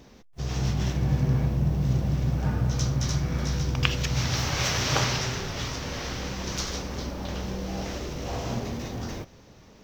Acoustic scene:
elevator